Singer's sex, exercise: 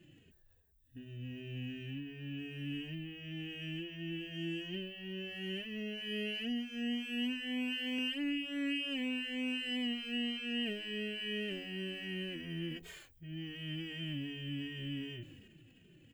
male, scales